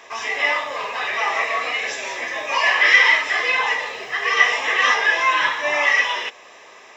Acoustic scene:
crowded indoor